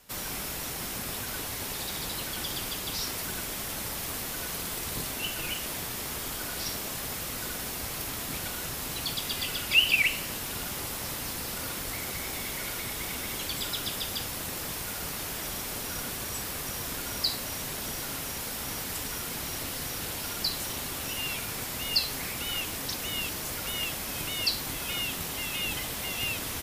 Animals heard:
Common Bulbul, Mariqua Sunbird, Red-fronted Barbet, Scarlet-chested Sunbird, Slate-colored Boubou